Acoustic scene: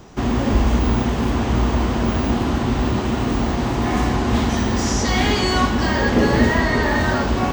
cafe